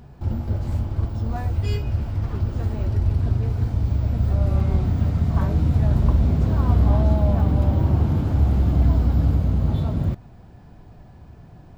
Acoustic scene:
bus